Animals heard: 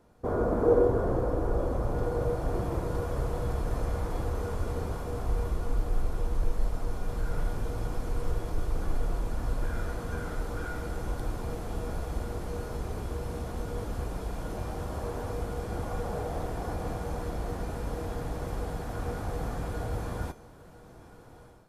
American Crow